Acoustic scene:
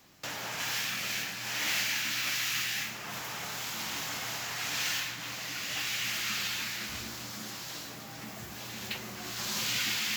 restroom